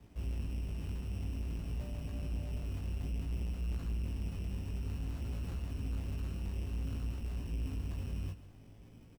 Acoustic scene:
bus